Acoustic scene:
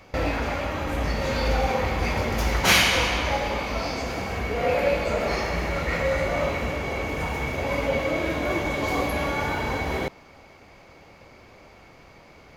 subway station